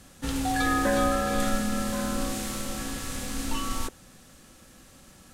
Recorded live to disk utilizing many samples of a glass marimba and metal windchimes, subsequently edited and expanded in BIAS Peak.